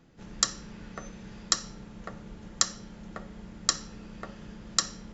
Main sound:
valve